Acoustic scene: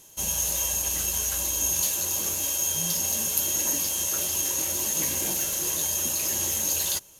restroom